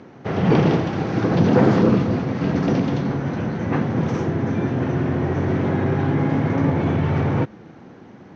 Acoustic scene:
bus